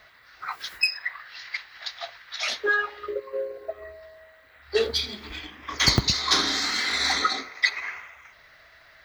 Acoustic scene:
elevator